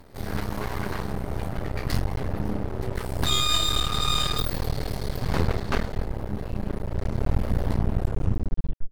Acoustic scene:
bus